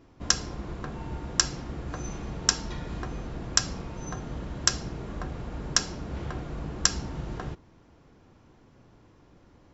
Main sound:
valve